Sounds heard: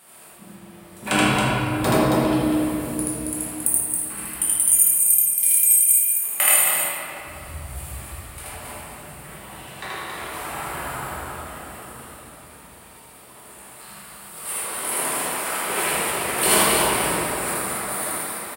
door open close, footsteps, keychain, wardrobe drawer open close